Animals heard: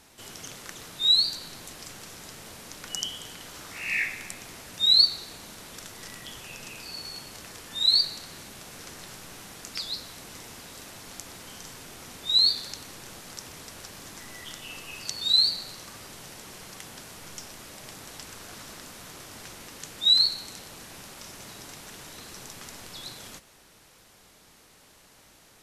Apapane, Hawaii Akepa, Iiwi, Omao